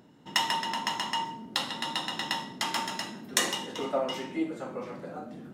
FX - golpes de cucharon en la pota 2
kitchen, beat, food